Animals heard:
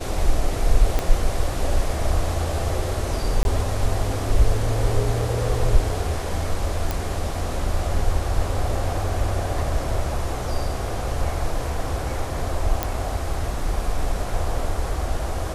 Red-winged Blackbird, unidentified bird